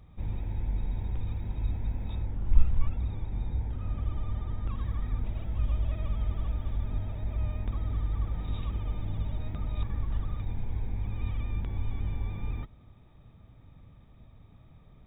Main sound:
mosquito